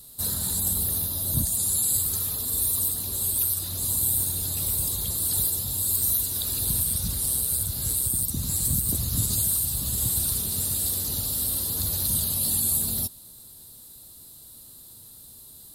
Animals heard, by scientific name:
Birrima castanea